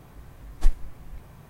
Lanzamiento Daga
cutting air with a ruler